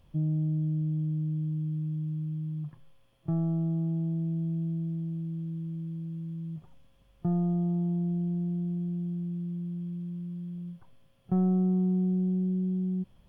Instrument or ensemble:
electric guitar